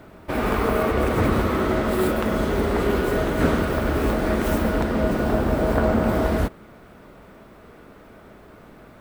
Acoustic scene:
subway station